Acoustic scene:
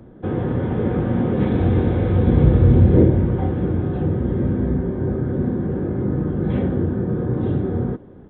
subway